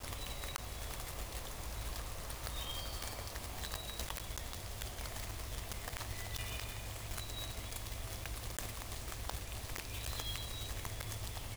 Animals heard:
Black-capped Chickadee, Wood Thrush